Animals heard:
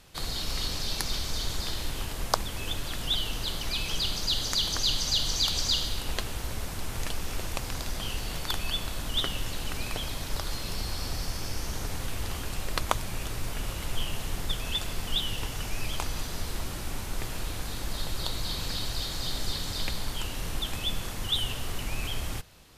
Black-throated Blue Warbler, Ovenbird, Scarlet Tanager